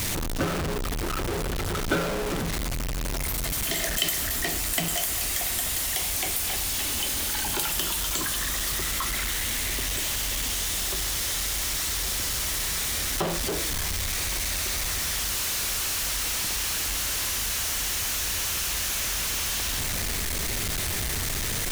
Pouring Nalu in a glass with ice